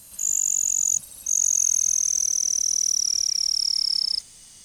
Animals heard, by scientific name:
Teleogryllus mitratus